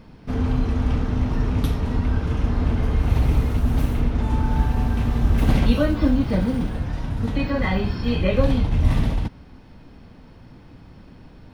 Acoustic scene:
bus